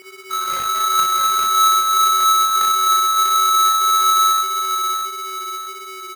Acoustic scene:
park